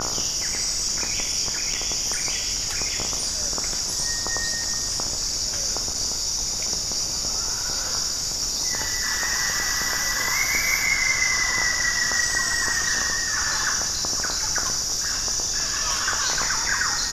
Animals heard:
Buff-breasted Wren, Cinereous Tinamou, Mealy Parrot, Pale-vented Pigeon, Rufous-fronted Antthrush, Thrush-like Wren